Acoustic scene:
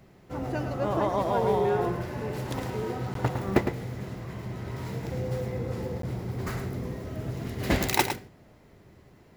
crowded indoor